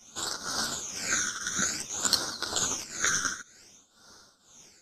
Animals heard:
Apapane